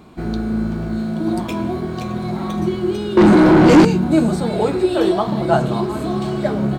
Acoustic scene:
restaurant